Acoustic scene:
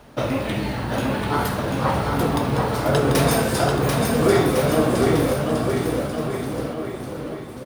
restaurant